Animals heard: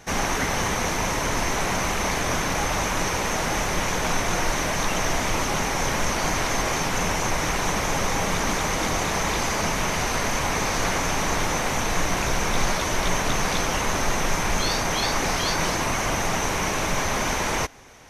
Gray-backed Camaroptera